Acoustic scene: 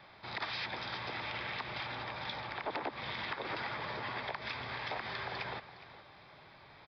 elevator